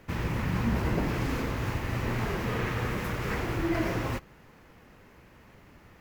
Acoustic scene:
subway station